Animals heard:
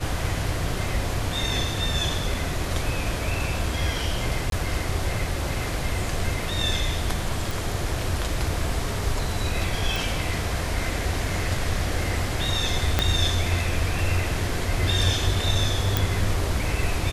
Black-capped Chickadee, Blue Jay, White-breasted Nuthatch